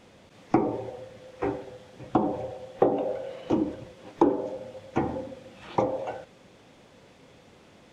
Footsteps...
NOTE:
These are no field recordings but HANDMADE walking sounds in different speeds and manners intended for game creation. Most of them you can loop. They are recorded as dry as possible so you should add the ambience you like.
HOW TO MAKE THESE:
1. First empty two bottles of the famous spanish brandy Lepanto.
2. Keep the korks - they have a very special sound different from the korks of wine bottles.
3. Then, if you're still able to hit (maybe you shouldn't drink the brandy alone and at once), fill things in a flat bowl or a plate - f. e. pepper grains or salt.
4. Step the korks in the bowl and record it. You may also - as I did - step the korks on other things like a ventilator.
5. Compress the sounds hard but limit them to -4 db (as they sound not naturally if they are to loud).